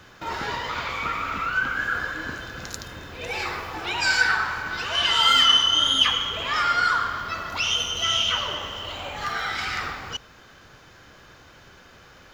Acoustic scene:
park